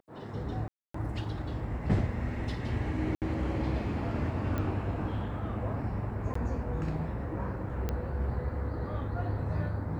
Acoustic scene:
residential area